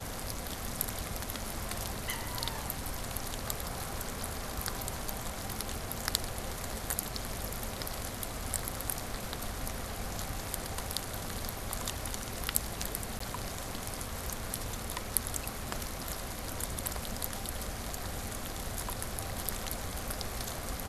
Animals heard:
Wood Duck